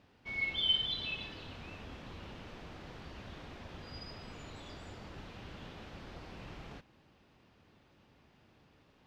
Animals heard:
Hermit Thrush, Ovenbird, Red-eyed Vireo